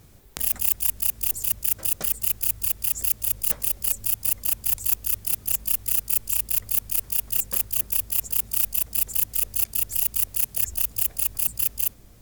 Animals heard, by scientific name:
Vichetia oblongicollis